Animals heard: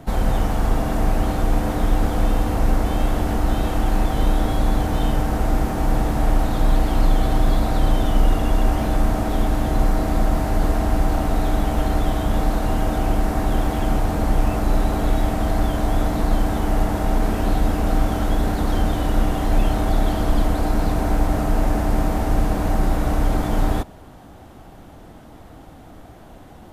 Black-capped Chickadee, Common Yellowthroat, Purple Finch, Red-breasted Nuthatch